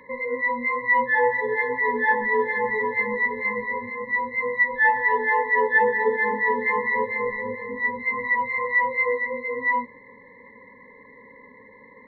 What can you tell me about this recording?
OK, some un-nerving suspense music for your creative productions, hope you enjoy :)
Created with free VST plugin Fury800 High Strings
sound, horror, drama, anxious, creepy, terrifying, thrill, music, erie, macabre, spooky, terror, Gothic, phantom, suspense, weird, scary, backing, haunted